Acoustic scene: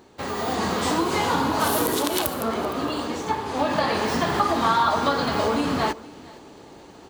crowded indoor